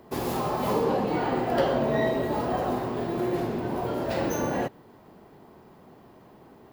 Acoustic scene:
cafe